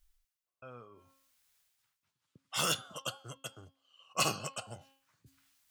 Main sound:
cough